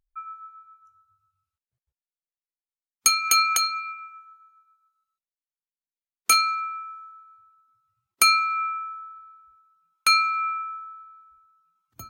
Wine Glass Toast Clink
Tapping on a wine glass as one would to bring attention to a toast at a party.